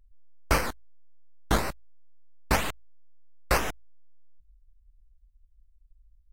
buncha crunchy snares for chopping